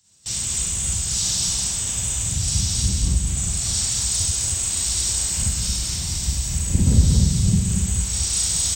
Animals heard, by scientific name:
Neotibicen robinsonianus